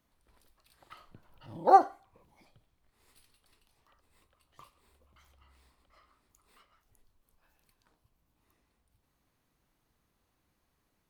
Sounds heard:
bark, dog, domestic animals and pets, animal